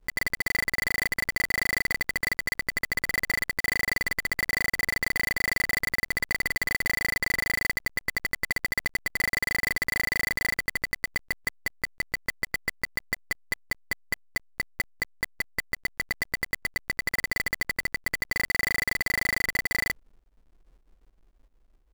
Simulated Geiger Counter Beeps
Geiger counter going crazy. Beep created in Audacity and sequence created in sox/bash.
Plaintext:
HTML:
contaminated, contamination, counter, fake, geiger, geiger-counter, nuclear, nuclear-waste, radiation, radioactive